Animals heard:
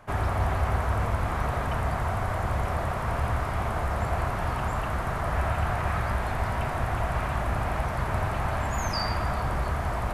Red-winged Blackbird